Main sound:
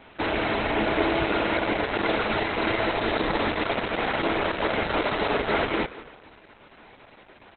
fan